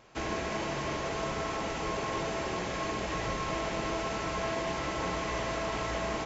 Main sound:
fan